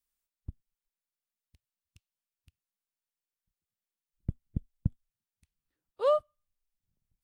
hit mic 2
test sm58 hit
sm58, hit, test